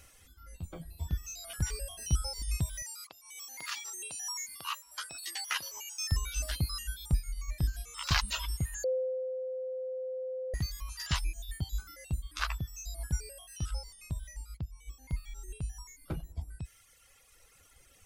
Lucifer beat
Spacey beat with a sample of taking matches out of a box.
spacey, matches, rhythm, chorus, beat